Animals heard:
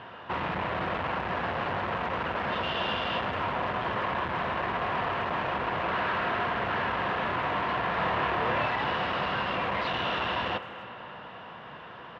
Red-winged Blackbird